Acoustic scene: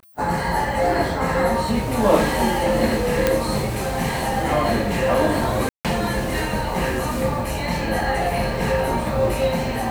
cafe